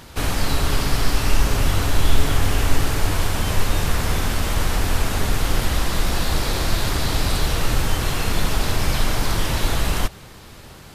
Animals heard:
Black-throated Blue Warbler, Ovenbird